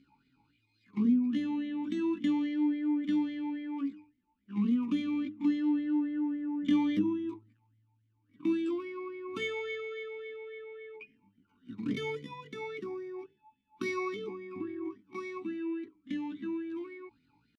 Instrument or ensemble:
acoustic guitar